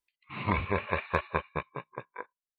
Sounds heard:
laughter, human voice